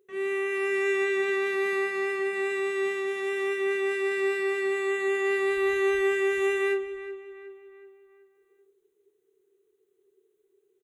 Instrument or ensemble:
cello